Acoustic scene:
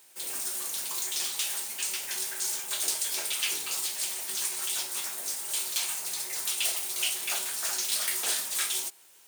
restroom